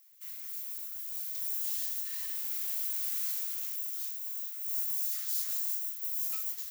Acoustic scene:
restroom